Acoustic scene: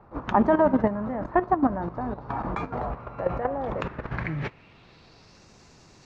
restaurant